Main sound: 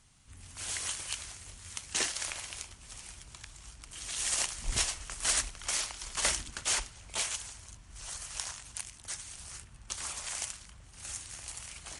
footsteps